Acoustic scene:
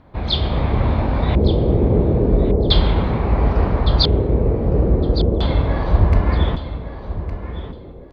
residential area